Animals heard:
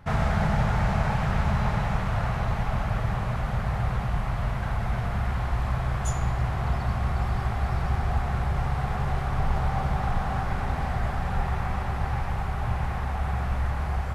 Common Yellowthroat, Downy Woodpecker